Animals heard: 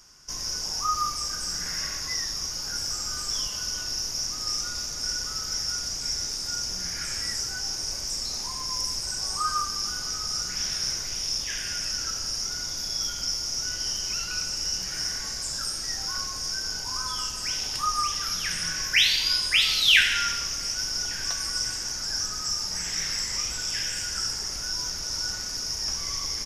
Black-spotted Bare-eye, Dusky-throated Antshrike, Screaming Piha, White-throated Toucan, unidentified bird